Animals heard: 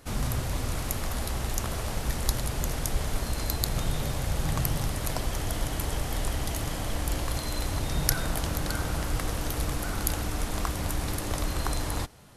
American Crow, Black-capped Chickadee